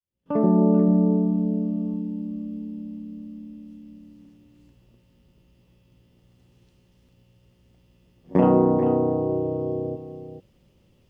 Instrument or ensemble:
electric guitar